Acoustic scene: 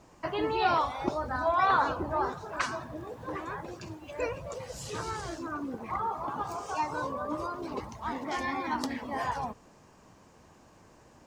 residential area